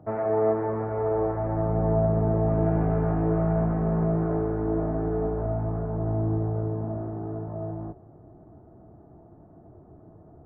Ambient synth in A 10052016
Arturia MicroBrute synthesizer through Guitar Rig on low quality direct into the built-in tape deck.
Cut in Ocenaudio.
It's always nice to hear what projects you use these sounds for.
Please also check out my pond5-profile for more:
ambience, ambient, analogue, atmosphere, digital, drone, electronic, hybrid, pad, processed, retro, sci-fi, soundscape, space